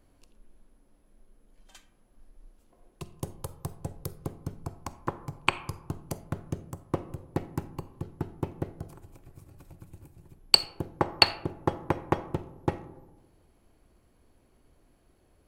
Mortar and pestle cooking; loud
Grinding food with mortar and pestle.
chef, pestle, cook, cooking, preparing, food, pounding, mortar, percussion